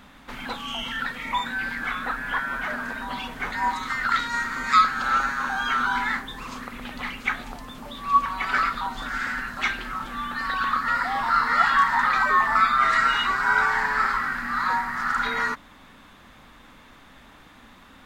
This recording was done March 10th, 2009, on Sherman Island, California. Playback is at half-speed.